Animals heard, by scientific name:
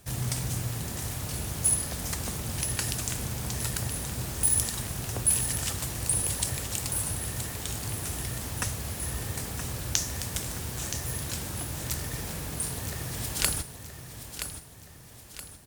Oecanthus fultoni